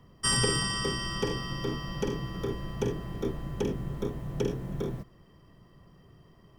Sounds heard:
clock, mechanisms